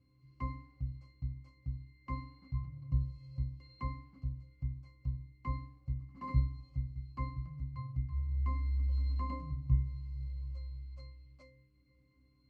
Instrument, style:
drum kit, pop